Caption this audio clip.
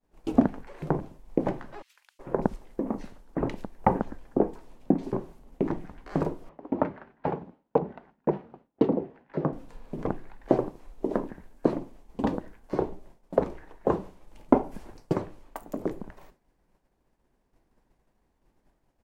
Walking On A Wooden Floor
feet, floor, foot, footstep, footsteps, ground, shoes, step, stepping, steps, walk, walking, wood, wooden-floor